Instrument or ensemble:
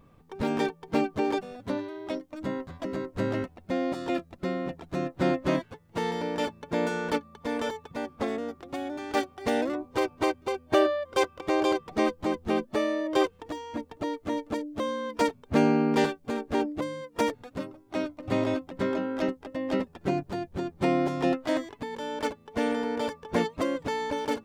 acoustic guitar